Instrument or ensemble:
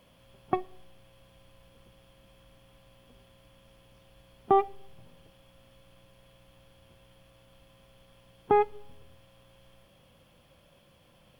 electric guitar